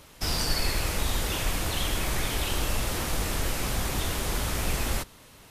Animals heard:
Black-headed Grosbeak, Orange-crowned Warbler